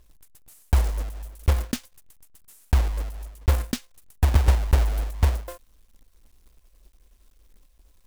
this is a ghetto beat i made for the purpose of looping, it is at 120bpm.